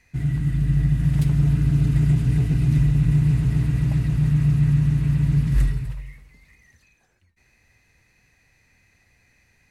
Sportscar Mustang, Recorded on little village Street in the north of France